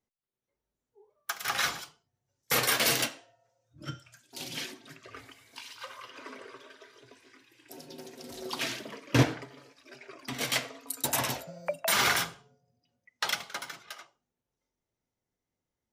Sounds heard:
cutlery dishes, phone ringing, running water